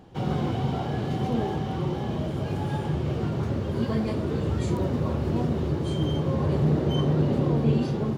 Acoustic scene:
subway